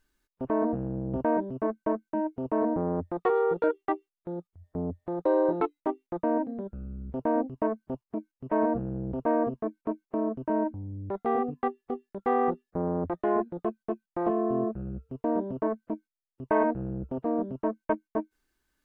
Song1 RHODES Do 4:4 120bpms
120, Chord, Do, HearHear, Rhodes, beat, blues, bpm, loop, rythm